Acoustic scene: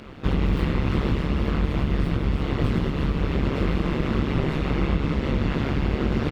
subway